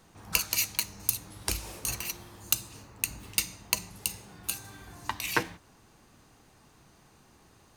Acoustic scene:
restaurant